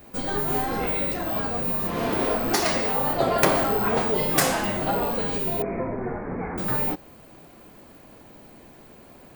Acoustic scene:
cafe